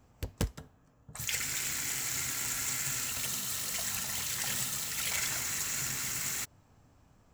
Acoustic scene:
kitchen